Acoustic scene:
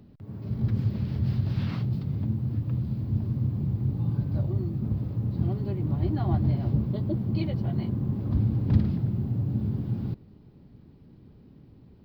car